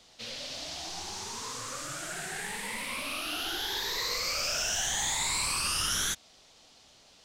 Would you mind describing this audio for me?
SL Uplifter 01
White noise uplifter